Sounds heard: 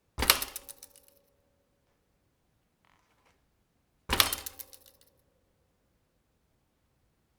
mechanisms, bicycle, vehicle